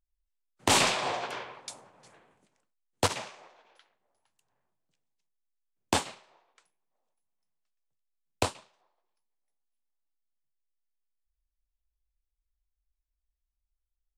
Handgun Clip Magazine Shot
magazine, bullet, handgun, pistol, rifle, shooting